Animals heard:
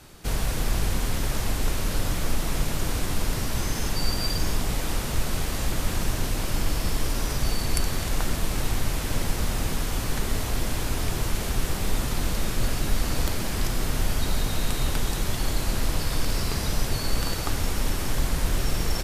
Black-throated Green Warbler, Winter Wren